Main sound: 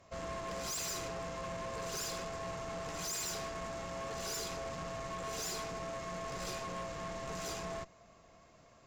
slide rail